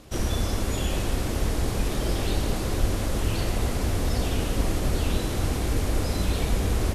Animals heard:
Red-eyed Vireo, Song Sparrow